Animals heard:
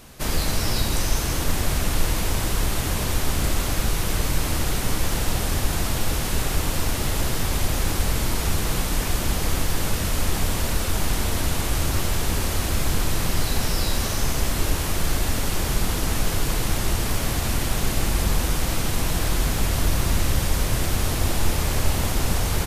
Black-throated Blue Warbler